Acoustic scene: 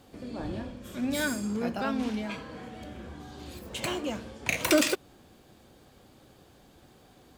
restaurant